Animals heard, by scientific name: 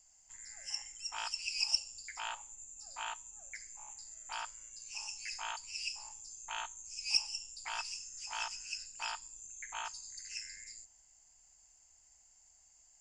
Dendropsophus minutus, Dendropsophus nanus, Pithecopus azureus, Scinax fuscovarius